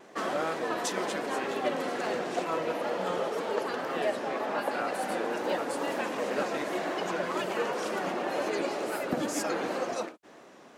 General murmur, echoey space
murmur, quiet, echoey-space, people, audience, echo, hall, chatter